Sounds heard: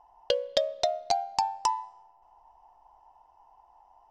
marimba and xylophone, mallet percussion, percussion, musical instrument, music